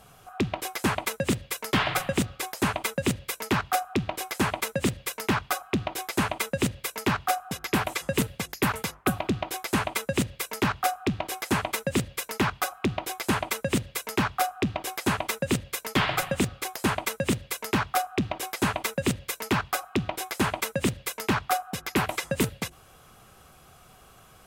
Pcyc bottlecap pop drums
A bouncy drum groove with melodic elements and quirky off-beat transition that reminds me of pop-bottle caps.
blip, bottlecap, bounce, conga, drums, glitch, off-beat, pop, techno, tone